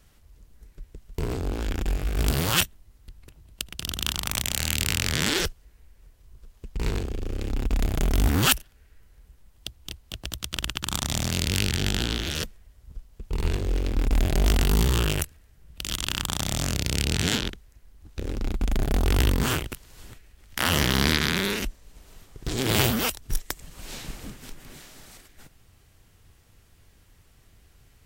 Zipper Variety 1
Recorded with a Blue Yeti in a treated room. Variations of a zipper zipping & unzipping. Jingle of metal. The rustle of fabric.
Thank you for using my sound for your project.
unzipping, packing, noisy, variety, close